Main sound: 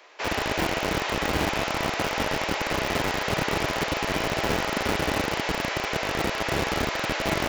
fan